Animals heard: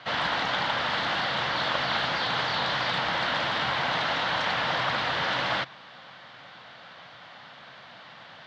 Ovenbird